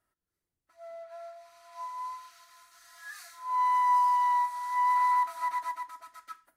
Kaval Play 03
Recording of an improvised play with Macedonian Kaval
Macedonian, Instruments, Acoustic, Kaval